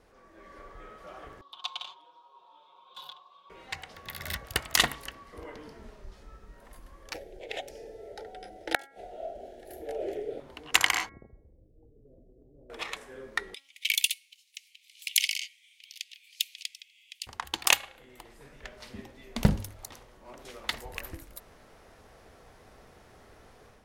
The sound of the locker of ESMUC
acces, ESMUC, locker, user